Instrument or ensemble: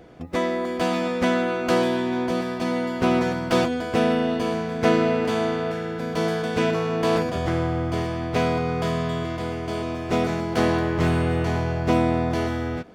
acoustic guitar